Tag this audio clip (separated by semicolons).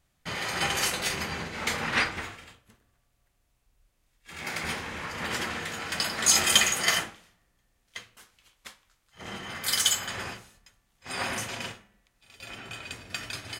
drags; heavy; metal